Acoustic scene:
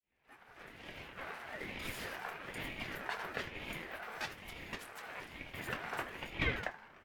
kitchen